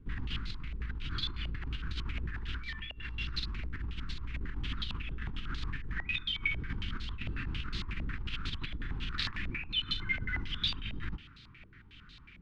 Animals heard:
Black-and-white Warbler, Red-eyed Vireo, Wood Thrush